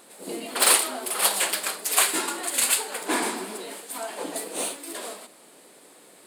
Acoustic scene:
kitchen